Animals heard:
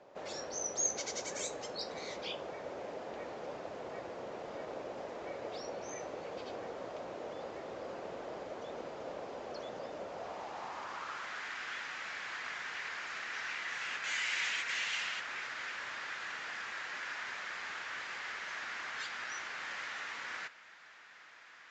African Gray Flycatcher